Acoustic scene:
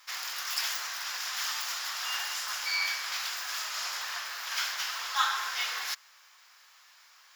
subway station